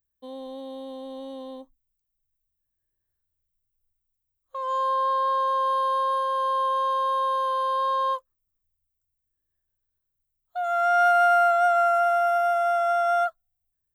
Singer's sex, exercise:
female, long tones